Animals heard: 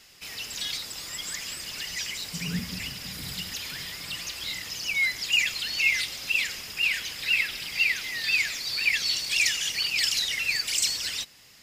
Black-backed Puffback